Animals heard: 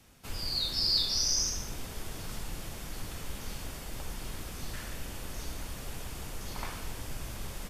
Black-throated Blue Warbler, Least Flycatcher